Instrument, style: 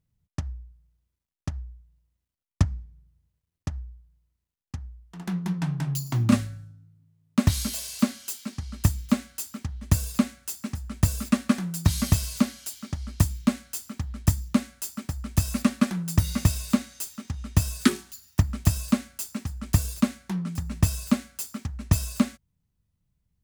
drum kit, jazz